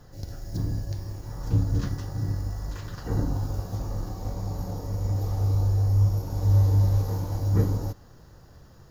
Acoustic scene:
elevator